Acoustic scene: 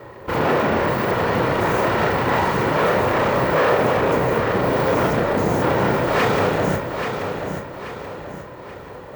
bus